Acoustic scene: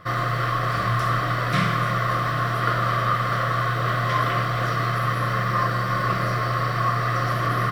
elevator